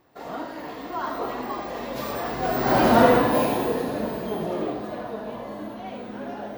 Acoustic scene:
cafe